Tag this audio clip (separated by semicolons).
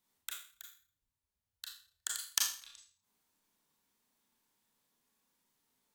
cracking; nut; nutcracker; opening